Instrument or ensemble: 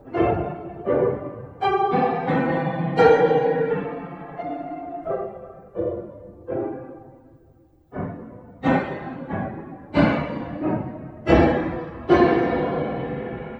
solo piano